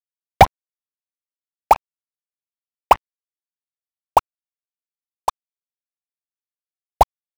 Plopping Plop Popping
bubble, bubbles, mouth, plop, plopping, plops, pop, popping, verbal, water